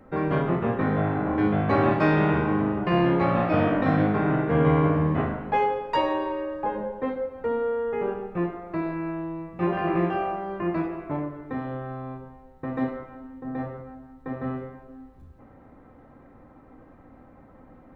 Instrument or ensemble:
solo piano